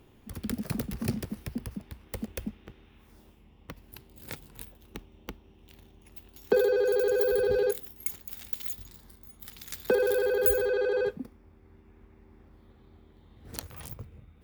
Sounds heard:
keyboard typing, keychain, phone ringing